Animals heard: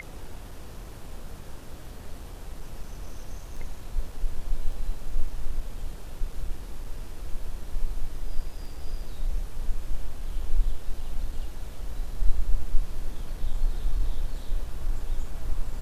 Black-and-white Warbler, Black-throated Green Warbler, Northern Parula, Ovenbird